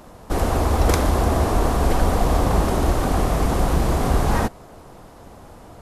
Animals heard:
Canada Goose